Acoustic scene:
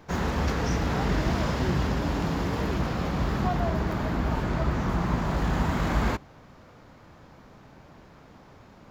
street